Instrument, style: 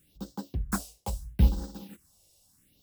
drum kit, rock